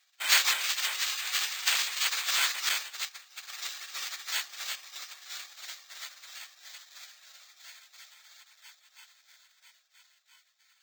Wheel/Rueda [Risers] (G4)
Es un raiser que va sumando delays y que tiene un tono caracteristico en frecuencias altas que da la sensación de provenir de una rueda como de bicicleta
Raiser that adds some delays and have a high frequency caracteristic tone wich give the impression of being a wheel